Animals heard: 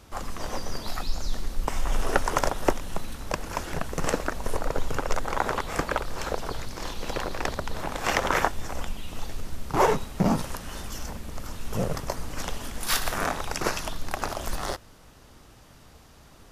Chestnut-sided Warbler